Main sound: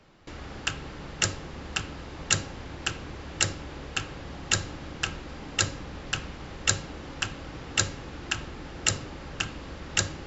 valve